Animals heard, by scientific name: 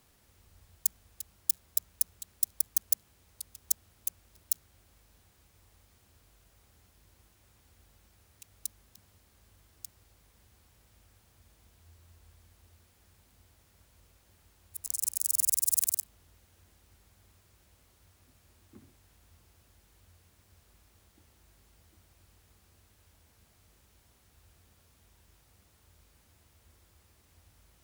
Omocestus viridulus